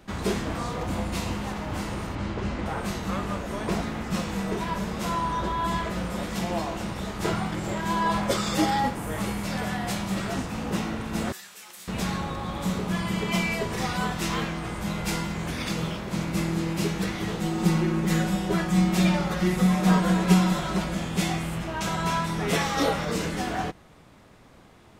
Occupy Toronto St James Park 2 11 Nov 2011
Another clip recorded at the Occupy Toronto base camp in St James Park in downtown Toronto, 11 Nov 2011. You can hear the sounds of the occupy protesters as we walk through the park.
Roland R05 sound recorder and Sennheiser MKE400 stereo microphone.
field-recording, St-James-Park, Toronto, Canada, street-protest, Occupy-Toronto